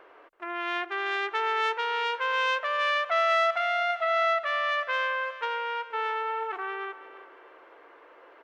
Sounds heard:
trumpet, brass instrument, musical instrument, music